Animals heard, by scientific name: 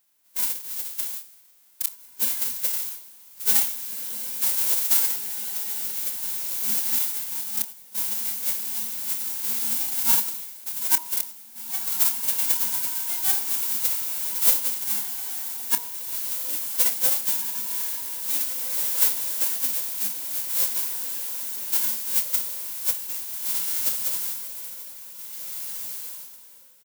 Incertana incerta